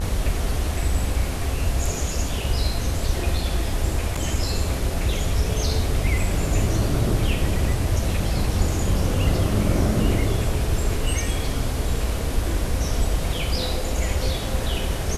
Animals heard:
Black-capped Chickadee, Gray Catbird